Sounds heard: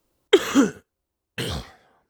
cough, respiratory sounds